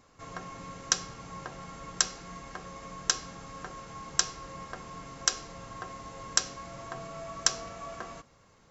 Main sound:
valve